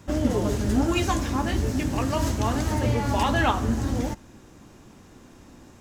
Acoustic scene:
crowded indoor